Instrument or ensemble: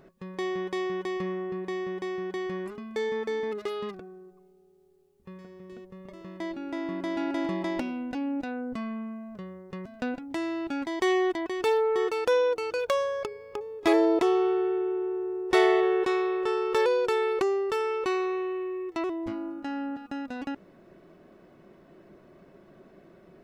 acoustic guitar